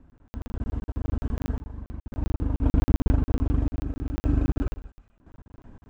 forklift running for a short time then shutting it off